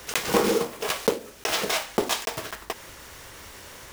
asseoir chaise4
sitting down on a wood chair which squeak